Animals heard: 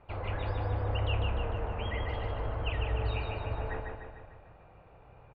Gray Catbird